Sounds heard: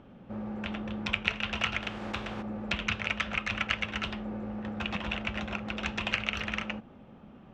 keyboard typing